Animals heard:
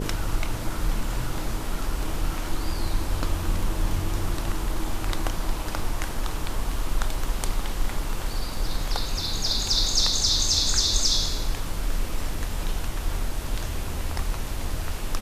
Eastern Wood pewee, Ovenbird